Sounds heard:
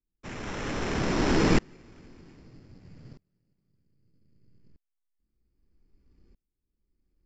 explosion